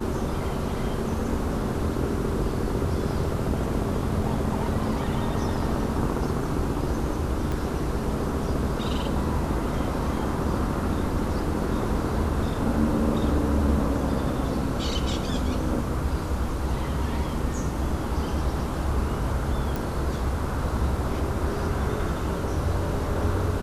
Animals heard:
Crimson-fronted Parakeet, Hoffmann's Woodpecker